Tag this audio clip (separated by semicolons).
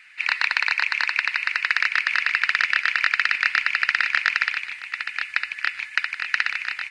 clicks; geiger-counter; radioactivity; sound-design